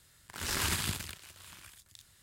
Munch 10 (long)
Some gruesome squelches, heavy impacts and random bits of foley that have been lying around.
foley, gore, vegtables